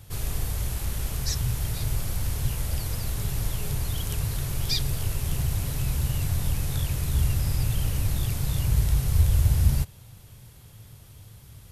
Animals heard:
Eurasian Skylark, Hawaii Amakihi